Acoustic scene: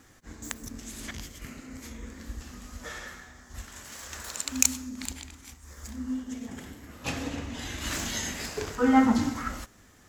elevator